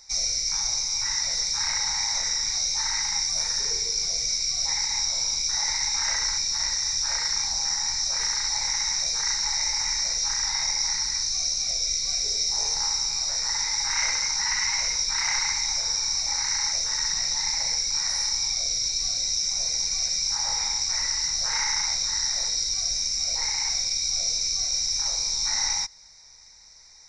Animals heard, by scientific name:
Boana albopunctata, Physalaemus cuvieri